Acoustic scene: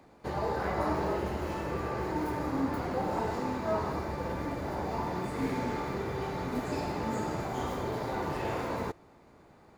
subway station